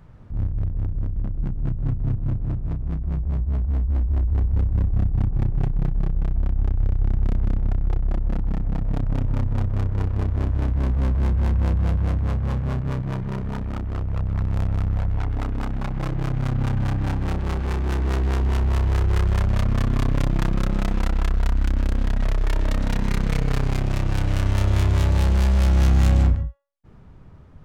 I made the heavy bass drone sounds (1-10) in one session. took me a while to tweak them. I used Serum as my main synth and a bunch of effects like distortion chorus and many more.